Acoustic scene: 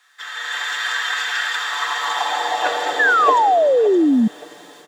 kitchen